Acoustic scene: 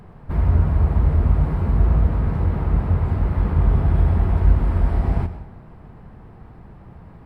car